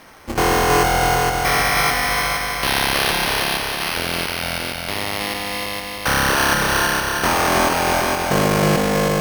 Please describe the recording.
Dark Synth analog electronic tweaking distortion motion sequence